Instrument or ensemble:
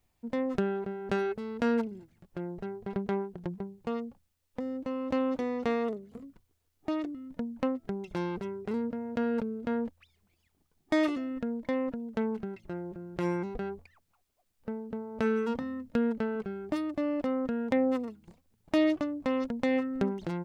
acoustic guitar